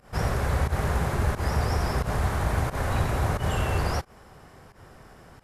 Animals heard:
Solitary Sandpiper